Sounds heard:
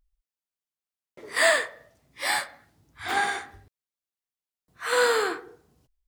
gasp, breathing, respiratory sounds